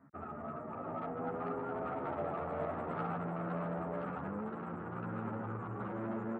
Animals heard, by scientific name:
Gryllodes sigillatus